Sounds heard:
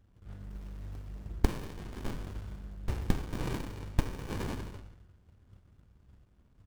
cutlery dishes